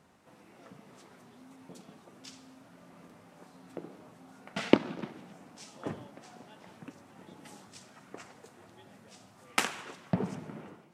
Sorry, no cheering crowds. Just crowd chatter and fireworks outside recorded with my iPhone. Time recorded: ~9:00 PM. Just wanted to get some firework sounds. Happy new year from Hawaii.